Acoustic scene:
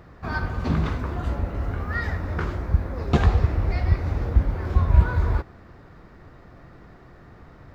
residential area